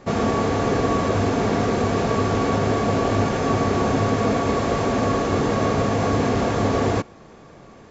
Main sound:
fan